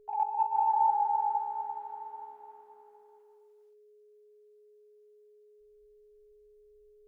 Sonar A DRY
Processed recording of a railing in the key of A.